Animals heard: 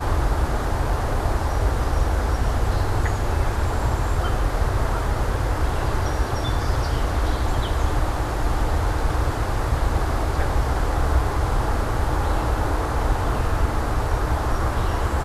American Crow, Song Sparrow